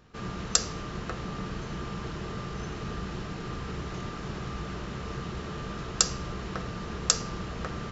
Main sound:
valve